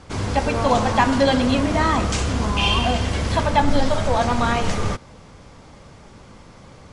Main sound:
speech